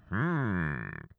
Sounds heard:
human voice